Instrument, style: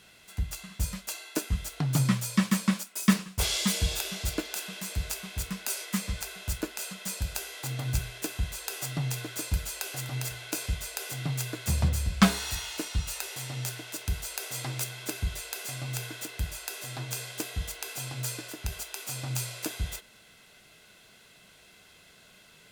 drum kit, afrocuban